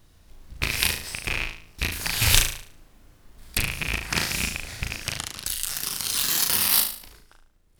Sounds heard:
tearing